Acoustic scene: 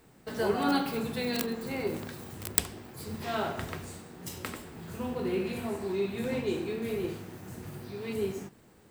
cafe